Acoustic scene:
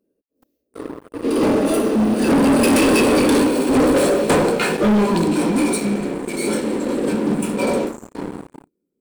elevator